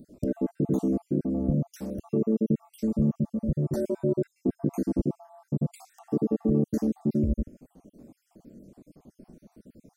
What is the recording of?
bells dance
A ridiculously weird and goofy experimental track combining the sound of bells and dance tunes which I made just for fun a long time ago. Why would anyone need this? I have no idea!
bells, comedy, dance, fast, fun, funny, goofy, ortodox, rhytmic, ridiculous, strange, weird